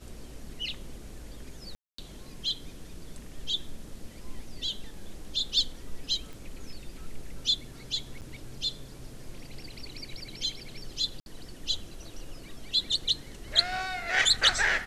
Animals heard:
Erckel's Francolin, Hawaii Amakihi, House Finch